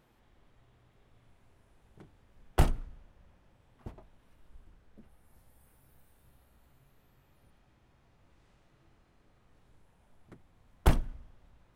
Exterior Prius back hatch open close
A series of hatch back opens and closes, some featuring the hydraulic cylinder.